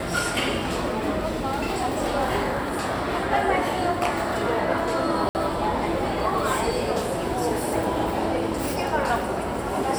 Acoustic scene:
crowded indoor